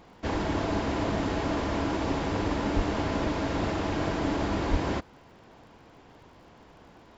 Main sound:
fan